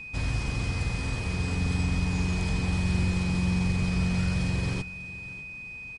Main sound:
lawn mower